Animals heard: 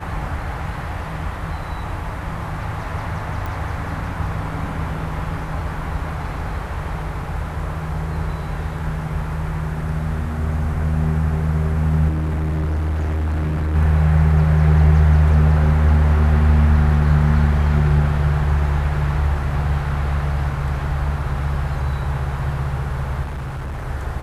Black-capped Chickadee